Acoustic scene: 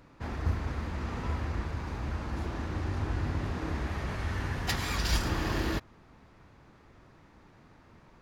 residential area